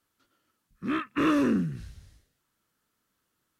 Pigarro Bravo
Vocais, Pigarro, Bravo